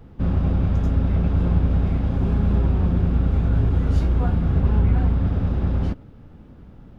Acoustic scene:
bus